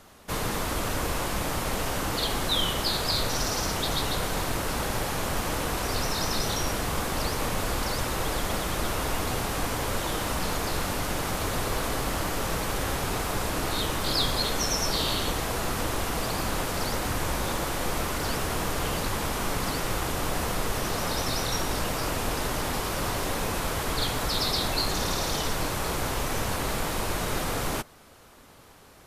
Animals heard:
Dusky Flycatcher, Fox Sparrow, MacGillivray's Warbler, Mountain Chickadee